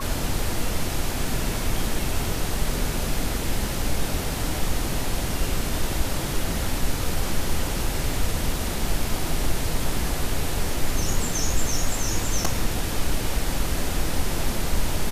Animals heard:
Black-and-white Warbler